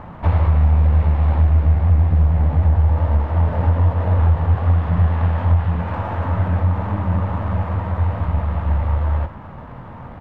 Singing sand dune
Recordist Diane Hope.
drone, Kelso-dunes, hydrophone, California, singing-sand-dune, booming-sand-dune, boom, musical-sand-dune